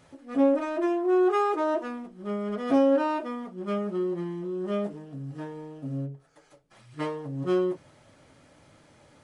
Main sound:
saxophone